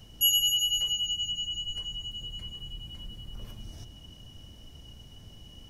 toaster oven ding
Single alarm ding from a toaster oven.